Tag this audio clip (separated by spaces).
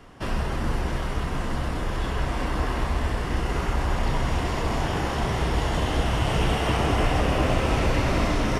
afternoon ambient cars city field-recording sparrows street trains urban